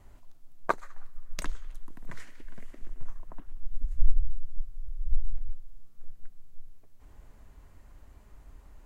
rock thrown off steep rocky cliff near Iron lakes just south of yosemite.